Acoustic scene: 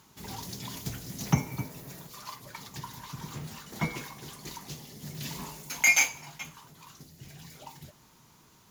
kitchen